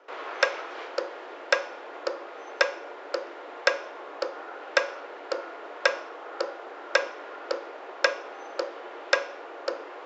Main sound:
valve